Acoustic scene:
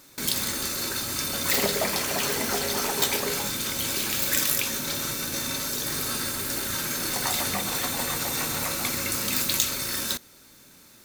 restroom